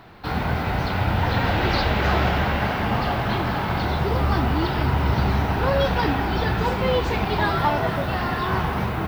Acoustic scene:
residential area